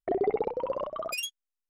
Potion Drink Regen
Regen sound for drinking a potion (no glugging)